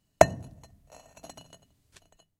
stone on stone impact2
stone falls / beaten on stone
strike, stone, impact